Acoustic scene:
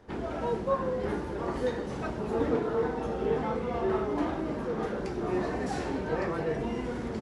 crowded indoor